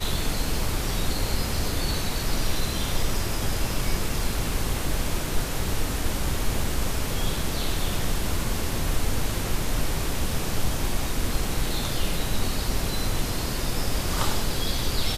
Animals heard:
Blue-headed Vireo, Ovenbird, Winter Wren